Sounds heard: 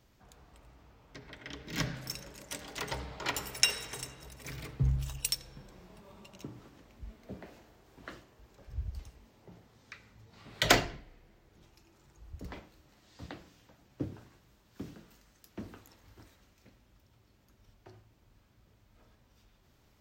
door open close, footsteps, keychain